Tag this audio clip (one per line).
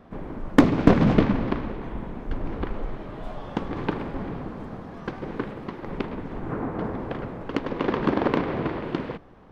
2009
boom
crowd
dog
field-recording
fireworks
helicopter
new-years
taipei-101
taiwan